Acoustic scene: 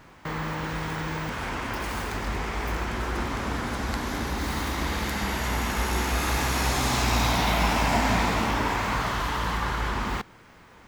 street